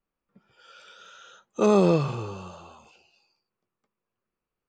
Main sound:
sigh